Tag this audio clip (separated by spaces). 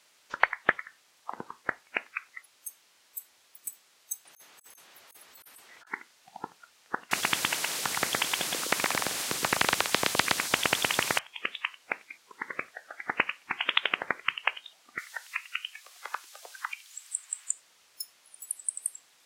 Bats Parkland-Walk Wildlife